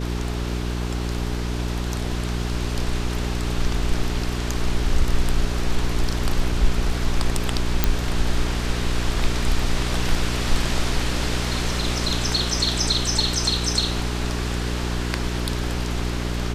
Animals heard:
Ovenbird